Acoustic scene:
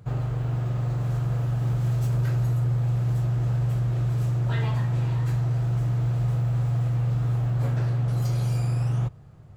elevator